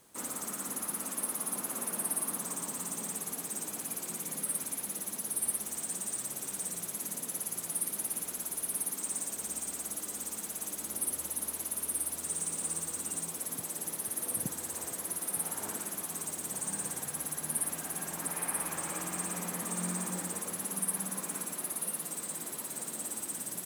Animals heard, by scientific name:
Tettigonia cantans